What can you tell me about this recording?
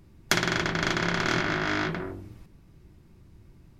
Door creaking.
Mic: Pro Audio VT-7
ADC: M-Audio Fast Track Ultra 8R
See more in the package doorCreaking
creaking, door-creaking, noise